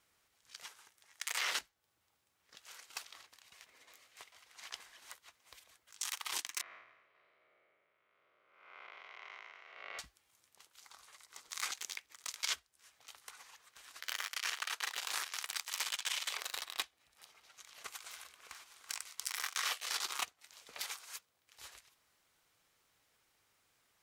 Pulling apart and handling a piece of Velcro. Mono recording from shotgun mic and solid state recorder.